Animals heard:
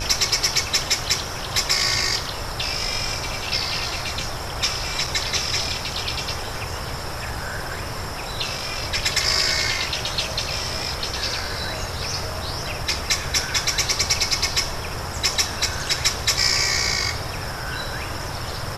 Helmeted Guineafowl